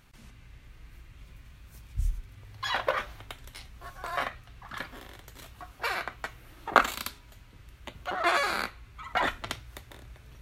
Squeaky Chair
A chair creaking with weight applied to it
wooden, chair, sitting, squeaky, creak, wood, squeak, creaky, sit, seat